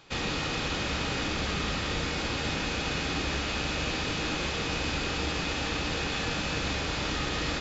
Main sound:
pump